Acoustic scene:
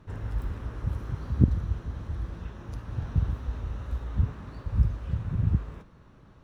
street